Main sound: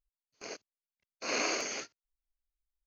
sniff